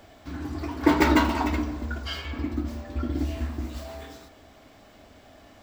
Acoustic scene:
restroom